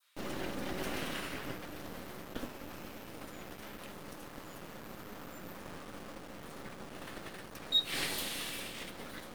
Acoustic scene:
bus